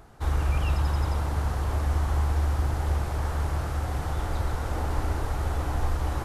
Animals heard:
Eastern Towhee, Gray Catbird